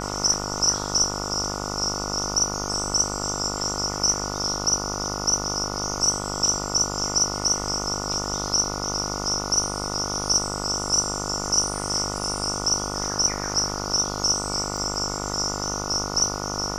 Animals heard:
Black-faced Antthrush, Buff-breasted Wren, Plumbeous Pigeon, Thrush-like Wren, White-bellied Tody-Tyrant, Yellow-rumped Cacique